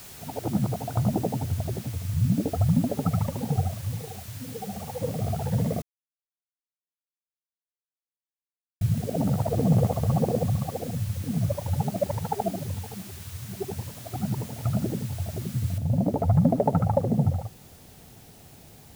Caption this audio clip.
beneath alien waves, its liquid, but it ain't water....oh and its from 1950